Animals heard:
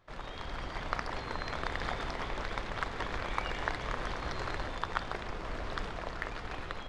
Black-capped Chickadee, Northern Cardinal, Wood Thrush